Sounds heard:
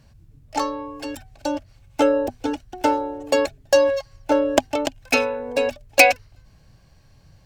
plucked string instrument, musical instrument, music